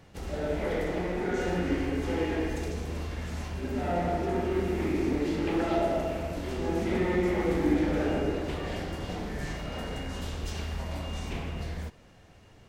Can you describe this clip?
subway tunnel +train passby bassy NYC, USA
NYC, USA, bassy, passby, subway, train, tunnel